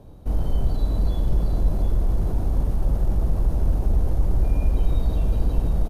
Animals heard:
Hermit Thrush